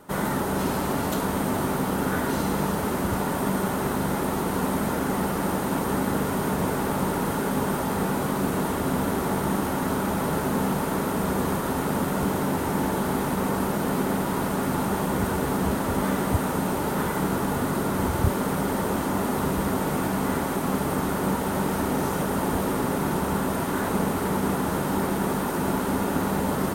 Room Tone - Empty room with AC & desktop computer running
Simple room tone recorded with my cheap android phone in an empty room, with the AC and a desktop computer running in the background.
AC, hum, room-tone, background, room-noise, ambience, room, empty, roomtones, roomtone, background-sound, desktop, computer, general-noise, ambient